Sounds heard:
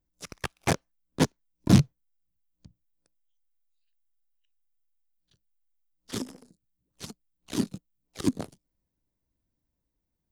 packing tape and duct tape, domestic sounds and home sounds